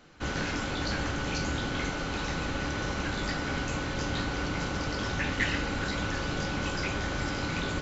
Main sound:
pump